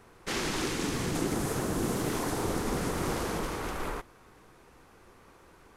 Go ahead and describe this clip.
Waves on rocky beach
Waves on the Channel Coast at Étretat, rolling back from a rocky beach - recorded with Olympus LS-11